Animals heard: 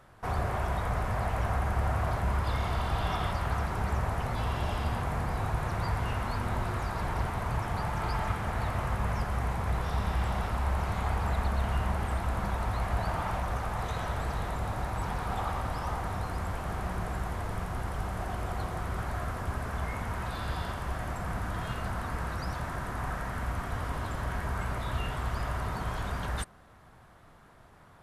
American Goldfinch, Common Grackle, Red-winged Blackbird